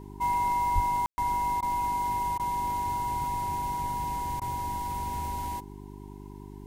Punch to music triangle.
Recorder: Tascam DR-40.
Internal recorder mics.
Date: 2014-10-26.
musical, punch, triangle